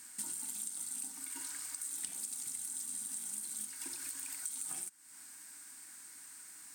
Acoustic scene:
restroom